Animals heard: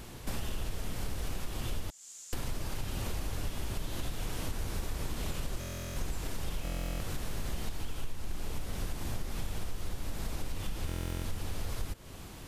Blackburnian Warbler, Red-eyed Vireo